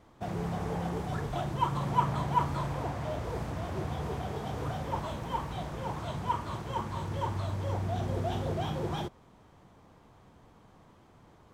Recorded at the Dallas Zoo. This is a family group of White-eared Titi Monkeys calling. This is their territorial chorus, which starts off with only some quiet calls but gradually builds up towards the end. There are also some crickets and cicadas in the background.
crickets, primate, zoo